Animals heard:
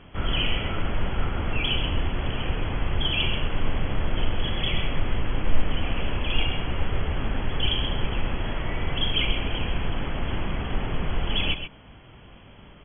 American Crow, Black-throated Blue Warbler, Eastern Chipmunk, Hermit Thrush, Red-eyed Vireo